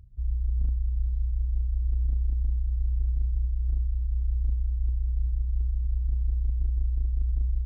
sound chamber pt I
Sound Chamber, Funkhaus Berlin